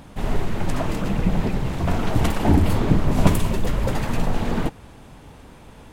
This is a field recording take inside a boat during a trip to Brazil in the atlantic ocean